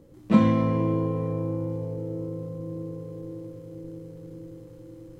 used TAB: 01230x(eBGDAE)
am, chord, minor